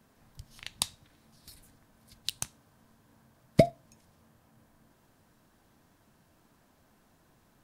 Sound of opening a bottle of Glenmorangie whisky (no pouring).
cork, whisky, open, pop, bottle